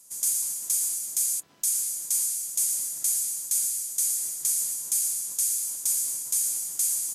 Created With:
Novation Circuit (Drums Only)
February 2019